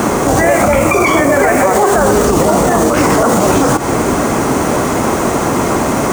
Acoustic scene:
park